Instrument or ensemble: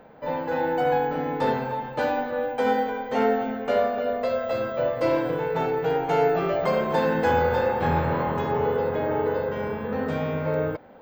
solo piano